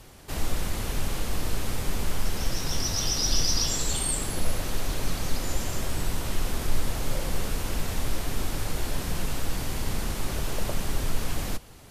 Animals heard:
Blackburnian Warbler, Ovenbird